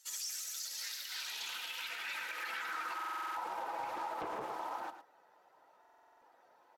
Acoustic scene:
kitchen